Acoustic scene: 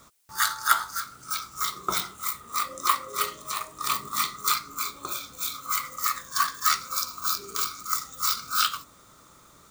restroom